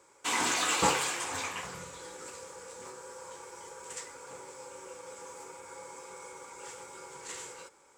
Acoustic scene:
restroom